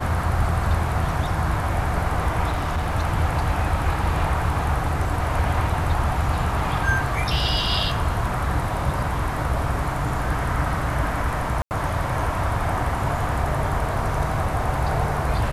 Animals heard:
Red-winged Blackbird